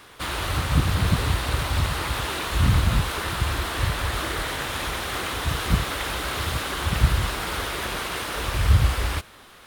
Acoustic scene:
park